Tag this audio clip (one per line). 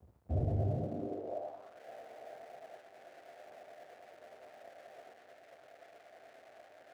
faint
hiss
interference
longwave
noise
radio
shortwave
signal
tube